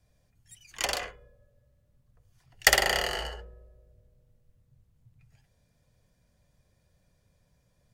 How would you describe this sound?
Bike kickstand being opened and closed